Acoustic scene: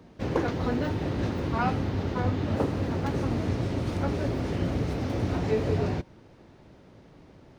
subway